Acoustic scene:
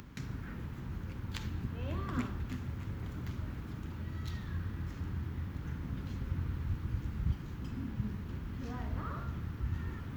residential area